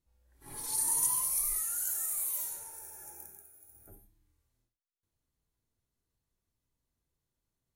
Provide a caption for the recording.
Opel Astra AH Gas Strut Open
Close mic the gas strut as the car bonnet opens.This is a stereo recording using a Rode NT-4 connected to the mic in of an Edirol R-09 made inside a 6m x 6m garage.
car, bonnet, gas-strut, opel-astra